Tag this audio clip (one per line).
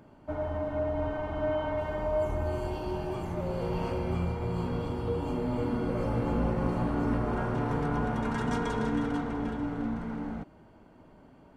Ambient
Asia
Asian
Atmo
Atmosphere
Cinematic
Dark
Fantasy
Film
Horror
Mood
Movie
Myst
Mystery
Oriental
Sad
Thriller
Wind